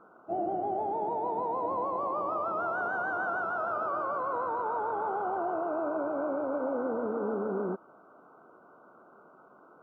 ghostly horror haunted scary creepy ambient sound, good to use for Halloween event